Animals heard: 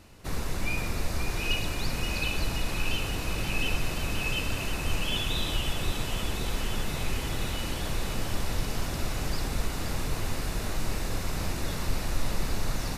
Blue Jay, Canada Warbler, Nashville Warbler, Northern Parula, Olive-sided Flycatcher, Swainson's Thrush